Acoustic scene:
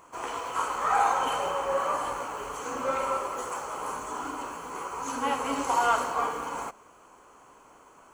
subway station